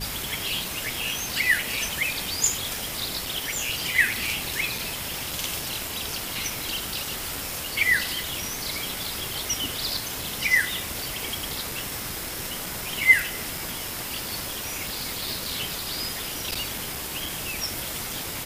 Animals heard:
African Black-headed Oriole, White-browed Sparrow-Weaver